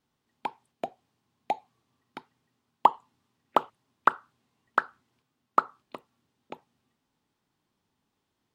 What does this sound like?
A bunch of vocally produced pops and bubble sounds I made for objects in a short animation project.
Recorded in Audacity using the stock mic in a 2010 MacBook Pro.